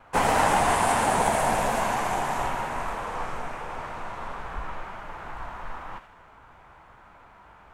A truck with missing beginning in the sound an two cars at the road some kilometer from our house. Recorded with Zoom H4.